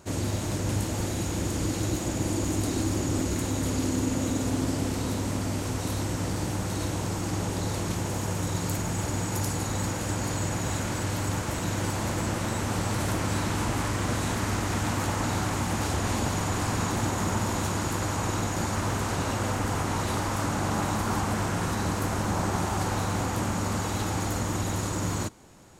Recorded outside my window with my new Zoom IQ7 with IPhone SE2020. Bells of the Benedictine Abbey a few blocks away ring, then bells from another church join in. A few seconds after they stop you can hear some sort of mobile machinery approaching in the distance, and cars going by in the distance.
Atchison, bells, bird, blue-jay, church-bells, field-recording, small-town